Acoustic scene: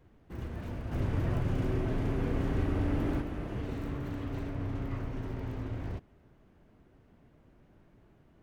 bus